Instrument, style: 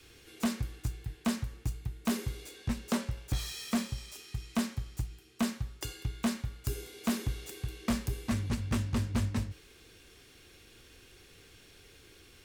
drum kit, rock